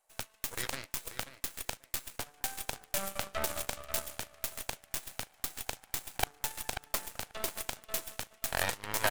Techno loop with voice samples. 8 Bars. Someone is not to be believed!